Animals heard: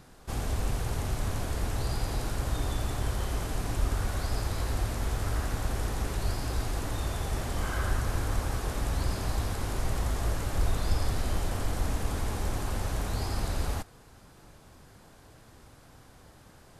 Black-capped Chickadee, Eastern Phoebe, Red-bellied Woodpecker